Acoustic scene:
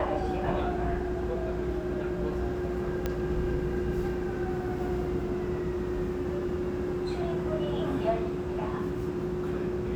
subway